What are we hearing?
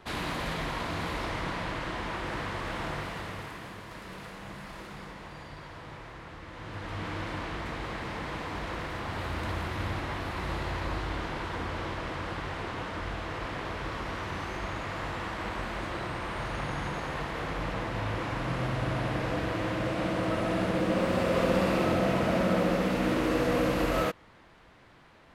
Heavy traffic, Rome
Heavy traffic in the morning. Recorded with a Zoom H1 in Rome.
rush, hour, rome, noise